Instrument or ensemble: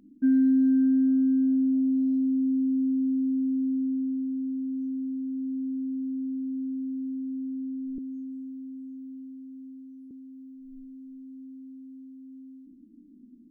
hand chimes